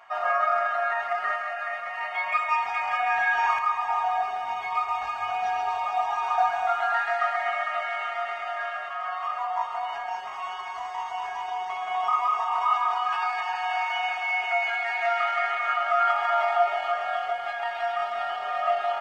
Frenetic TranceFormation
contraction, music, outer, sci-fi, time